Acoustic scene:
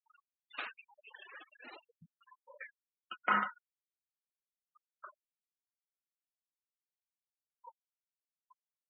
restroom